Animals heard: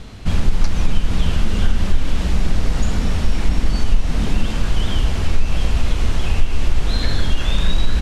Eastern Wood pewee, Scarlet Tanager